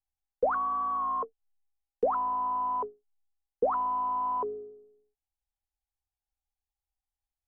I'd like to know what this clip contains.
SciFi Retro Oscillators Lab 01
Old oscillators being put to good use! Intentionally dry of any compression, EQ, or effects.
oscillators, scientist, mad, scifi